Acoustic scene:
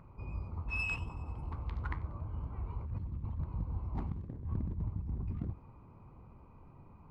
residential area